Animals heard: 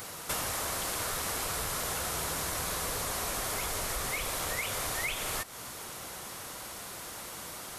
Northern Cardinal